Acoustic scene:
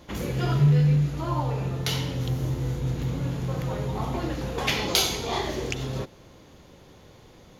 cafe